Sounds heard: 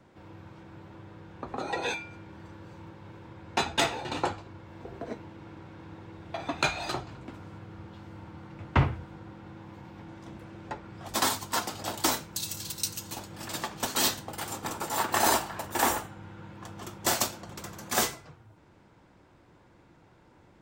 cutlery dishes, microwave, wardrobe drawer open close